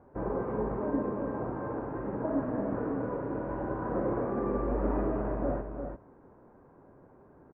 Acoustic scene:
crowded indoor